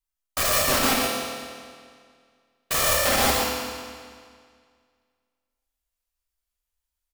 Some "access denied" tones generated with NI Massive.